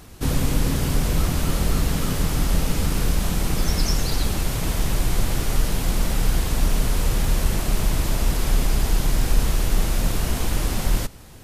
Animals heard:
American Crow, Magnolia Warbler